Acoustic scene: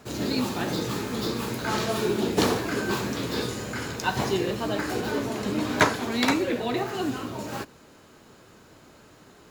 restaurant